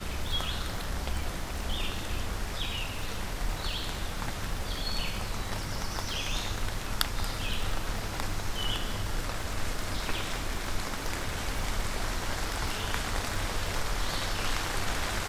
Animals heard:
Black-throated Blue Warbler, Red-eyed Vireo